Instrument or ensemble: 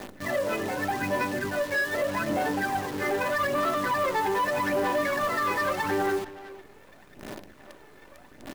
accompanied violin